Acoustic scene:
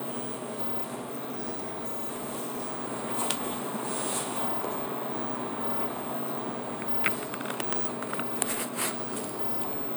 bus